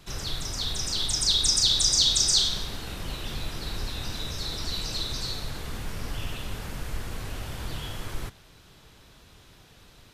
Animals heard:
Ovenbird, Red-eyed Vireo